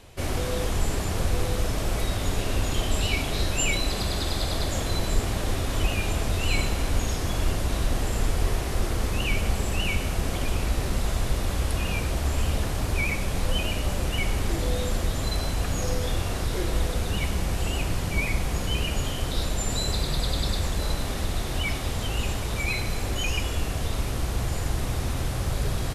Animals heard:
American Robin, Mourning Dove, Song Sparrow